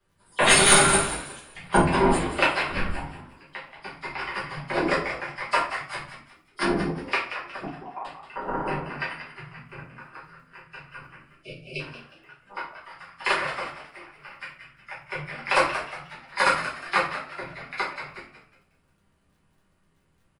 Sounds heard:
keyboard typing, keychain